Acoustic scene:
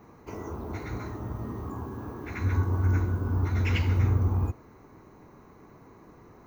park